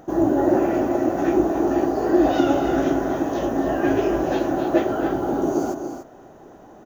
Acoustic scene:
park